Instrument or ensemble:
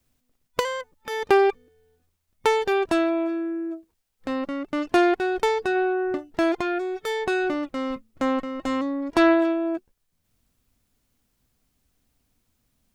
acoustic guitar